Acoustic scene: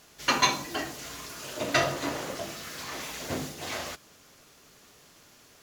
kitchen